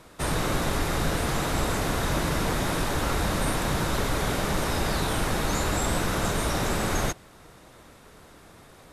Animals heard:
Steely-vented Hummingbird